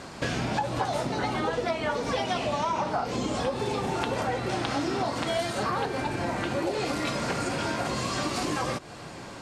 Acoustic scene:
crowded indoor